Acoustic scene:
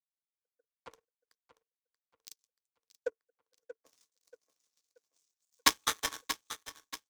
kitchen